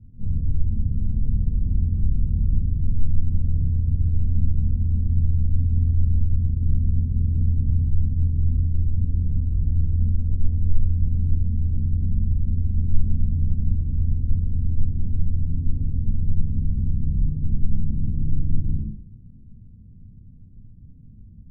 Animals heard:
Red-eyed Vireo